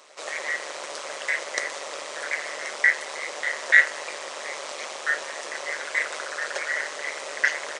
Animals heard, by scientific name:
Boana bischoffi